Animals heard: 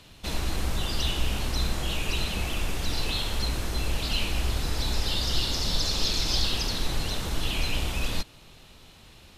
American Robin, Ovenbird, Red-eyed Vireo, Scarlet Tanager